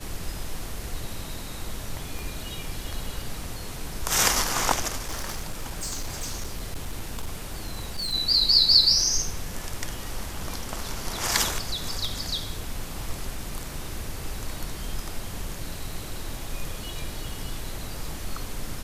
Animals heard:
Black-throated Blue Warbler, Eastern Chipmunk, Hermit Thrush, Ovenbird, Winter Wren